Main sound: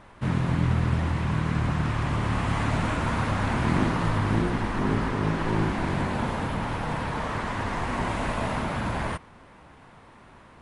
motorcycle